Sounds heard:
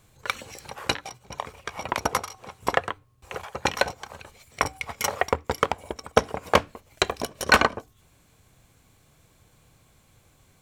wood